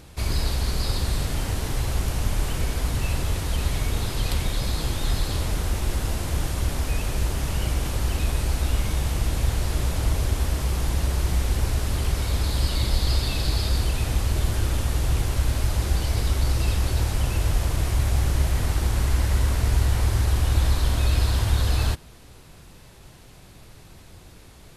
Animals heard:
Common Yellowthroat, unidentified bird